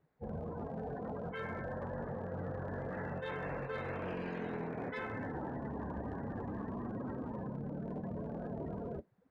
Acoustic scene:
residential area